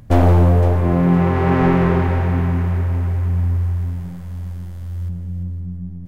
44 ca synth eastern sunrise
drama mystery sunrise
amb, ambiance, ambience, ambient, atmo, atmos, atmosphere, atmospheric, background-sound, city, fi, general-noise, horror, music, sci, sci-fi, score, soundscape, white-noise